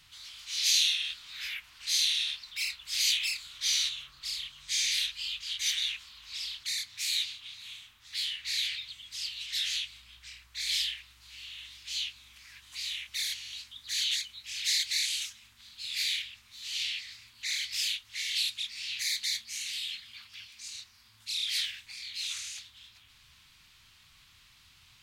Kottarainen, parvi ääntelee / Starling, flock chirping in a tree, distant traffic (Sturnus vulgaris)
Parvi kottaraisia ääntelee, visertää puussa. Taustalla vaimeaa liikennettä. (Sturnus vulgaris).
Paikka/Place: Suomi / Finland / Vihti, Ojakkala
Aika/Date: 23.06.1999
Kottarainen, Linnut, Yle, Suomi, Finnish-Broadcasting-Company, Yleisradio, Lintu, Starling, Tehosteet, Birds, Field-Recording, Viserrys, Soundfx, Finland, Bird, Chirp